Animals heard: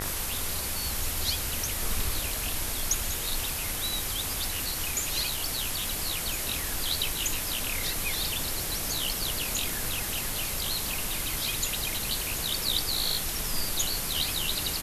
Eurasian Skylark, Hawaii Amakihi